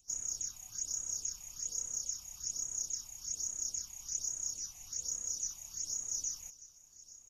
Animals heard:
Buff-breasted Wren, Gray-fronted Dove, Little Tinamou